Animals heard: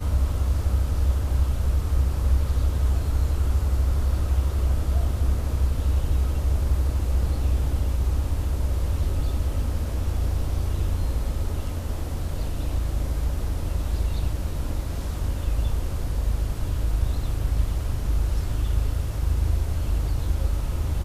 Black-throated Green Warbler, Red-eyed Vireo